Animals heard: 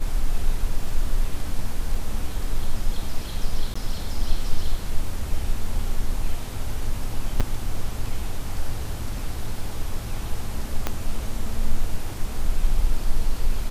Ovenbird